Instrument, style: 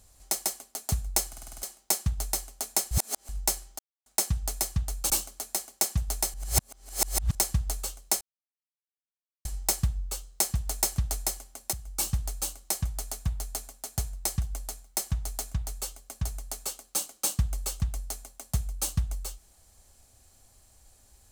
drum kit, afrocuban